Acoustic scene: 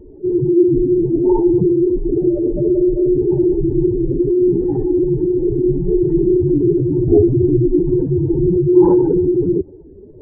elevator